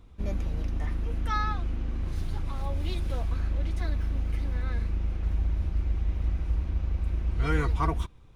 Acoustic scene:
car